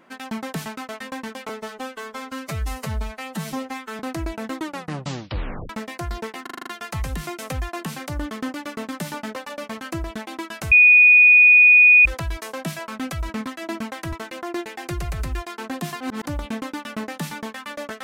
short synth clip that can be used as a loop
electronic, Game, loop, synth, techno